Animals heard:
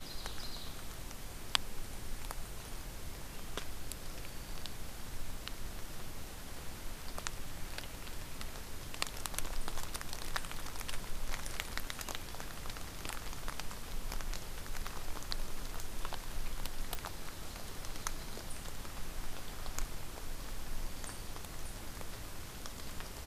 Black-throated Green Warbler, Blackburnian Warbler, Ovenbird